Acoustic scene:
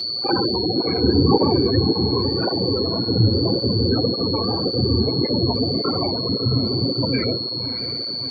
subway station